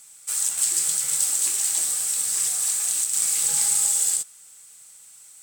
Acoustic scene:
restroom